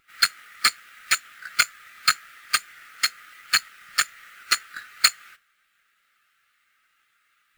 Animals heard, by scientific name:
Eupholidoptera smyrnensis